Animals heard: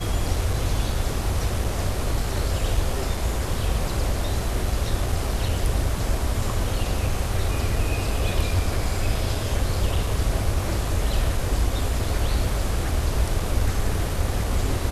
Song Sparrow